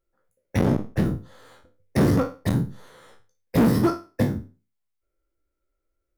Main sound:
cough